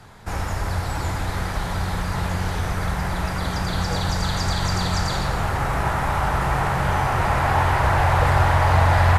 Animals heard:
Ovenbird